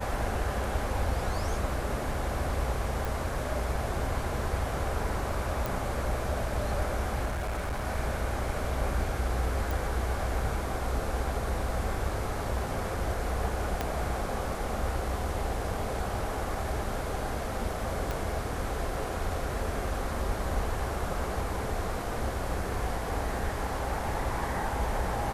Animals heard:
Wood Duck